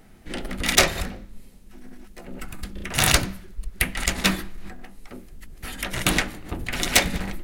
locking door
Locking of a door in my own house. It's an wooden door with a an old key. Recorded with zoom.
key, lock